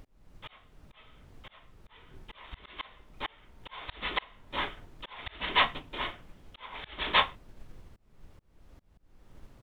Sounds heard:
engine